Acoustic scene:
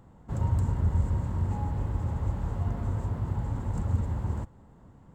car